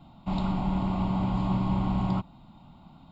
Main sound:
pump